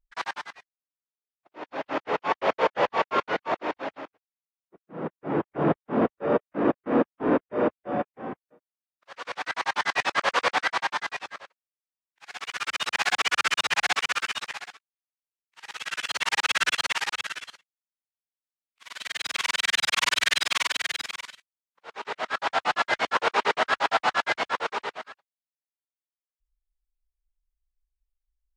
Transformation Morphing
Could be use in a transformation or morph.